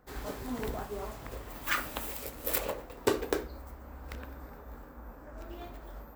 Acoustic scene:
elevator